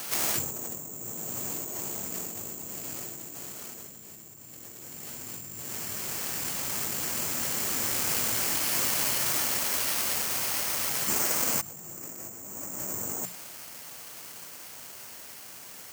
rain with thunders
nature, rain, thunder, weather